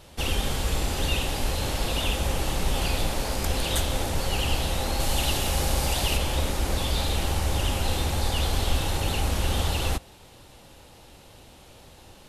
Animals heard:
Red-eyed Vireo